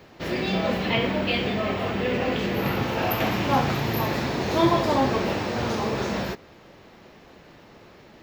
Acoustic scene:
cafe